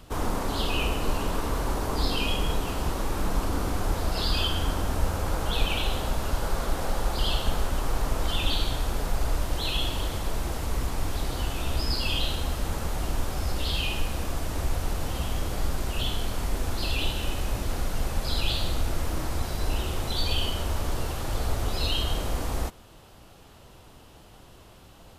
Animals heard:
Red-eyed Vireo